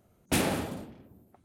small-metal-hit-07
Metal rumbles, hits, and scraping sounds. Original sound was a shed door - all pieces of this pack were extracted from sound 264889 by EpicWizard.
scrape, metal, nails, ting, impact, rod, industry, factory, blacksmith, clang, shiny, lock, percussion, bell, rumble, iron, industrial, steel, hit, hammer, metallic, shield, pipe